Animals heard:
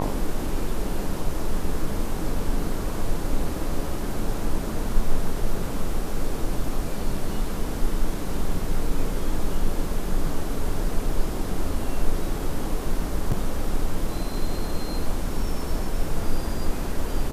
Hermit Thrush, White-throated Sparrow